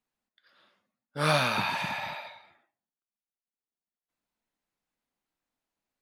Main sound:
sigh